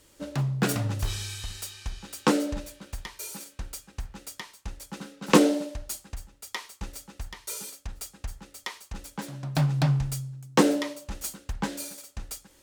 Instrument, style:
drum kit, latin